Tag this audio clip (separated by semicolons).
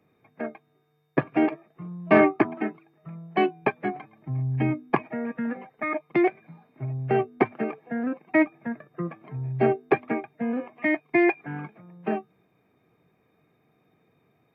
96bpm; ambient; cool; fender; funky; groovy; guitar; improvised; lofi; loop; oldtape; quantized; soul; vintage